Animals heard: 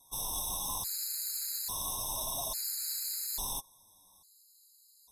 Erckel's Francolin, Wild Turkey